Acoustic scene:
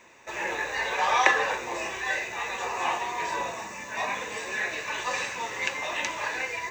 restaurant